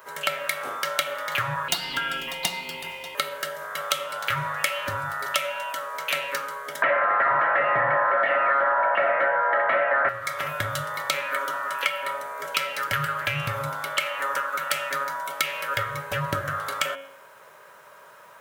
Ghatam-Morsing-Improvisation
A short on the fly rhythmic improvisation on Ghatam and Morsing. It starts out on a duple meter and slowly moves to a triple meter.
Ghatam, Morsing, Indian-percussion, Carnatic-music, CompMusic, Mouth-harp